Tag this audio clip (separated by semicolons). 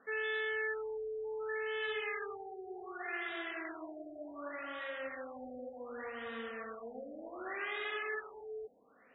atmophere; recording; window; field; syrens